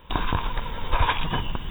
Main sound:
mosquito